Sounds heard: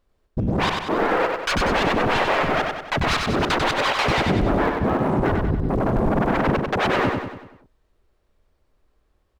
scratching (performance technique), musical instrument, music